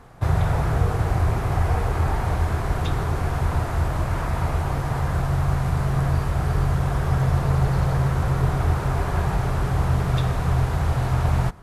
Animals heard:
Red-winged Blackbird